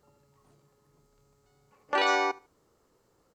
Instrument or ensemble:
electric guitar